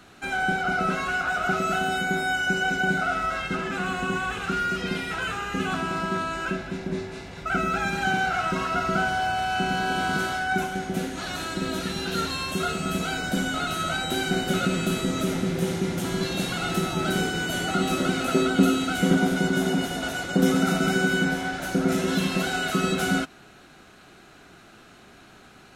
Chinese Ritual music for ghost festival 1
Recorded at a ritual performed in a public housing estate during Chinese Ghost Festival. I guess it is to pray for the prosperity of the area. Recorded on iPhone SE with Zoom iQ5 and HandyRec.
Chinese-ritual-music, field-recording, Ghost-festival, Hong-Kong, Suona